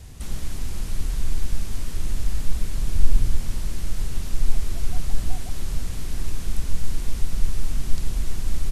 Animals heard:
Hawaiian Petrel